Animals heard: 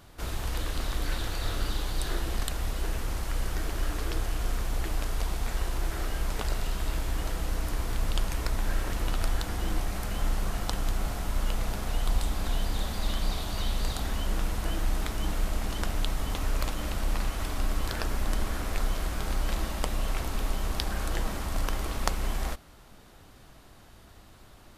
Ovenbird